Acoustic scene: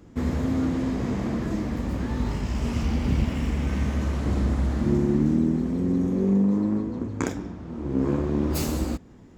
street